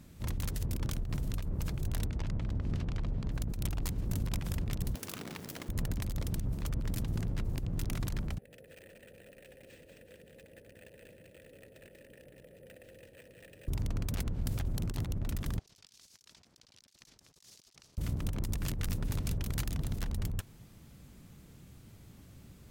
Synthetic Fire Effect
This sound is a fully artificial fire effect made in Pure Data and is based on an example in Andy Farnells book Designing Sound. It's made by filtering and modulating white noise (subtractive synthesis). I've modified it and made it stereo. After writing it into a file I made some edits (start/end fade etc.) in Sound Forge Pro. If You want to make it an eternal flame ... it's perfectly loopable ;)
PS: One advantage of synthetisis is that there are absolutely no unwanted sounds (like interfering noise one might get by recording a fire out in the field).
synthetic, atmosphere, ambiance, effect, burning, hissing, noise, crackling, sound, hiss, ambient, sfx, synth, pure-data, artificial, sound-design, fire, digital, combustion, blazing, ambience, fx